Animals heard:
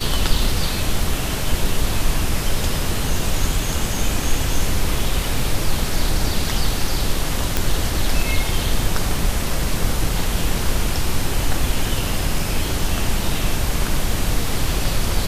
American Robin, Black-and-white Warbler, Black-throated Green Warbler, Ovenbird, Wood Thrush